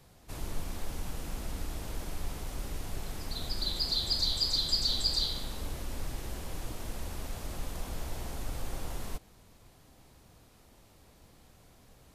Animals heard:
Ovenbird